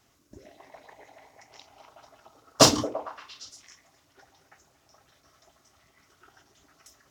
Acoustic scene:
kitchen